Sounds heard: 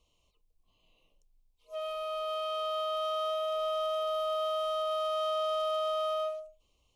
wind instrument and woodwind instrument, musical instrument, music